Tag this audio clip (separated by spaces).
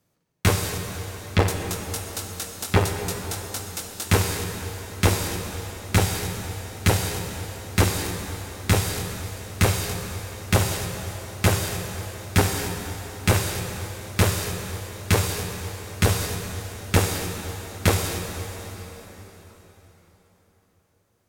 techno one bassline shot